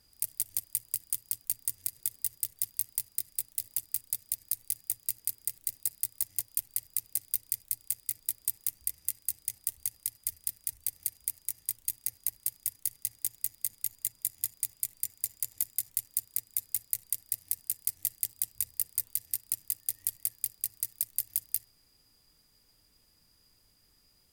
Fast Ticking Slowing Down
A fast ticking noise getting slower towards the end. Made from some sort of clockwork mechanism placed right in from of the mic :)